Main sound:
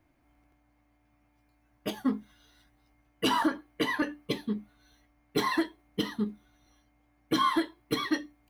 sigh